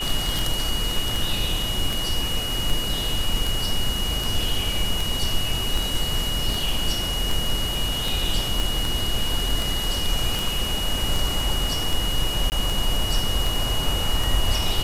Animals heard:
Hermit Thrush, Red-eyed Vireo